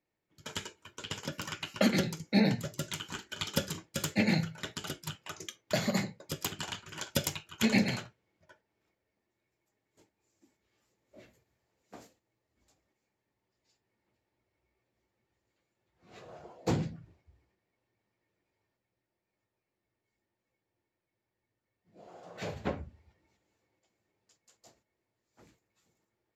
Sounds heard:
keyboard typing, wardrobe drawer open close